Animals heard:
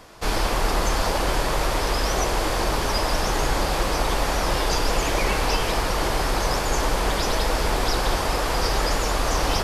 Cabanis's Wren